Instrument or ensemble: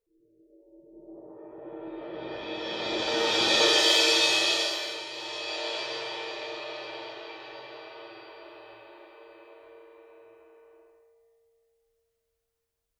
suspended cymbal